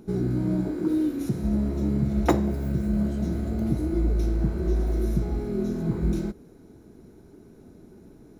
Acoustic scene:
restaurant